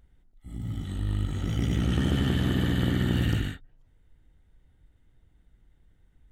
Monster growl 8
A monster/zombie sound, yay! I guess my neighbors are concerned about a zombie invasion now (I recorded my monster sounds in my closet).
Recorded with a RØDE NT-2A.
Apocalypse, Creature, Dead, Growl, Horror, Invasion, Monster, Monsters, Scary, Scream, Zombie